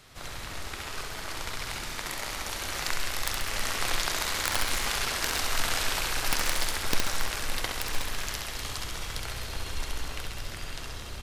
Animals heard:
Eastern Wood pewee, Red-breasted Nuthatch, Winter Wren